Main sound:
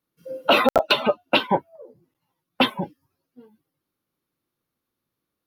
cough